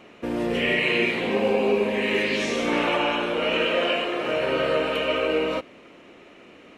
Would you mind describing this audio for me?
mass beginning030610
03.06.2010: the Corpus Christi mass and procession in Wilda - one of the smallest district of the city of Poznan in Poland. The mass was in Maryi Krolowej (Mary the Queen) Church near of Wilda Market. The procession was passing through Wierzbiecice, Zupanskiego, Górna Wilda streets. I was there because of my friend Paul who come from UK and he is amazingly interested in local versions of living in Poznan.
more on:
crowd, mass, singing, procession, poland, voices, wilda, poznan, field-recording, people, priest, steps, corpus-christi, church